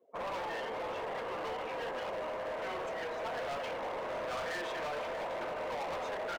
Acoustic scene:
subway